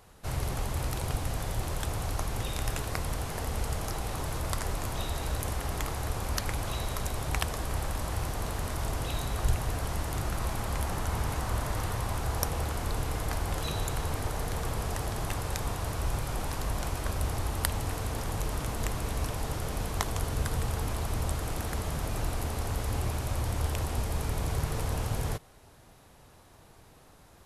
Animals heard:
American Robin